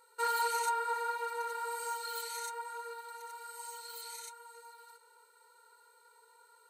A very dark and brooding multi-sampled synth pad. Evolving and spacey. Each file is named with the root note you should use in a sampler.
ambient, dark, granular, multi-sample, multisample, synth